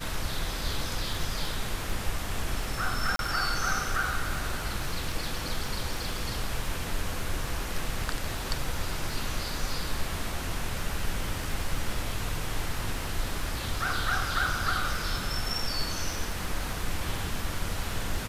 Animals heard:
American Crow, Black-throated Green Warbler, Ovenbird